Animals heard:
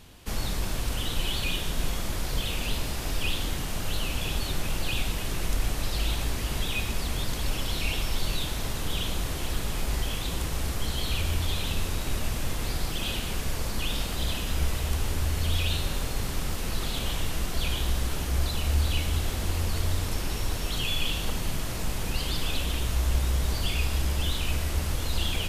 Black-throated Green Warbler, Red-eyed Vireo